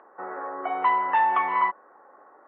My Casio synth piano with distortion and echo applied. An excerpt from a longer recording.